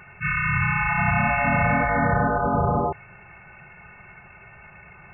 A Star Trek-like teleporter sound